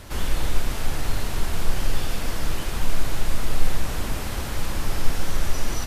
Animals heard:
Black-throated Green Warbler